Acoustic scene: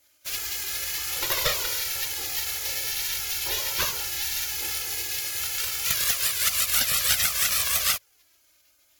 restroom